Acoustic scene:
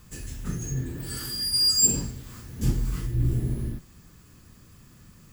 elevator